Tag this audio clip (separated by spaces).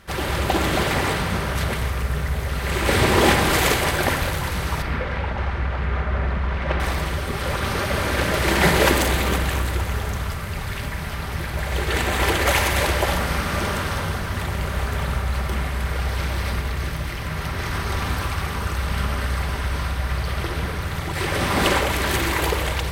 binaural waves ocean field-recording